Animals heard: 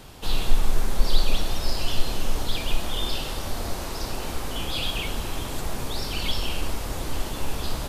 Chestnut-sided Warbler, Red-eyed Vireo